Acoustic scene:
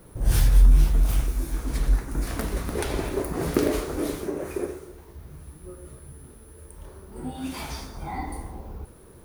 elevator